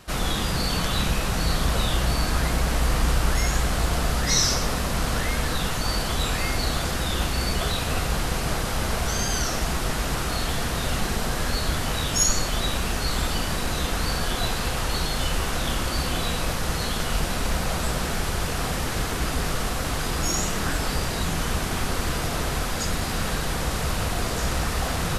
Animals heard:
Melodious Blackbird, Rufous-breasted Wren, Rufous-capped Warbler